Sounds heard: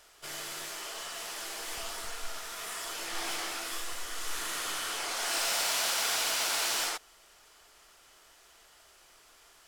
domestic sounds and home sounds